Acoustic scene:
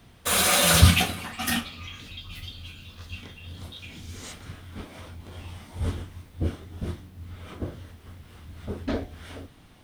restroom